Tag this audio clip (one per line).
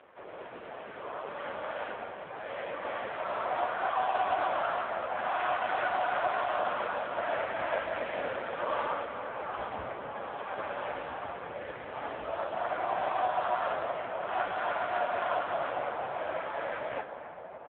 Cheer
Southampton-FC
Boo
Large-Crowd
Football-Crowd
Football
Stadium